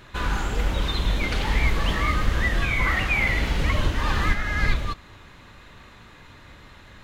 Highbury and Islington - Playground + Birds